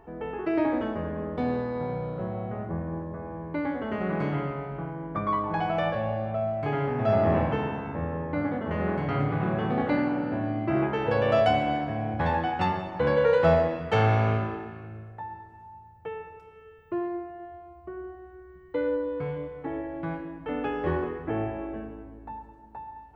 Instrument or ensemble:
solo piano